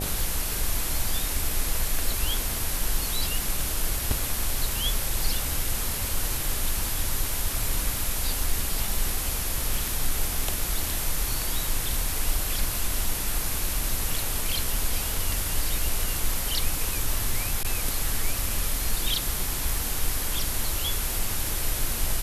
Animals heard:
Chinese Hwamei, Hawaii Amakihi, House Finch